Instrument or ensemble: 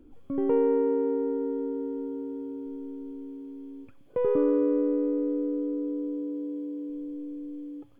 electric guitar